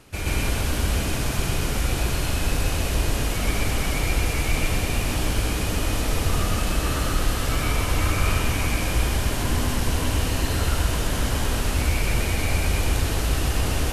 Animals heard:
Tufted Titmouse